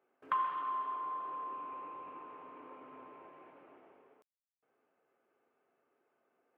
glockenspiel C 1 ambience
I couldn't find any real and free glockenspiel sounds,so I recorded my own on my Sonor G30 glockenspiel with my cell phone...then I manipulated the samples with Cubase.I hope you like them and do whatever you want with them!